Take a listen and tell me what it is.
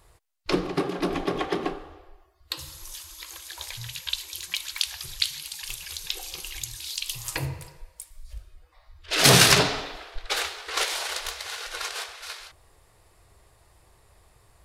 hand washing paper towel trashing